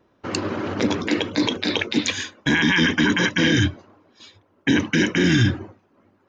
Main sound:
throat clearing